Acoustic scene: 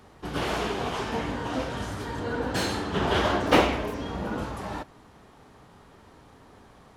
cafe